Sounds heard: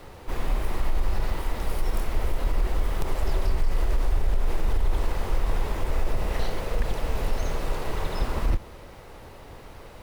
bird vocalization and bird call and bird song, bird, wild animals, animal